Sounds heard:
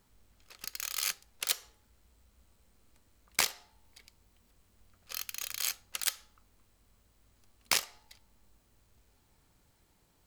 camera, mechanisms